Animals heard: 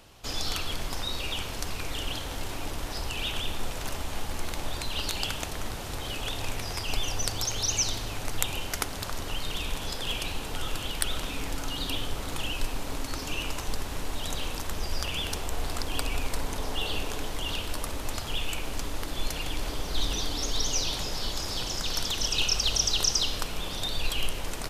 Chestnut-sided Warbler, Ovenbird, Red-eyed Vireo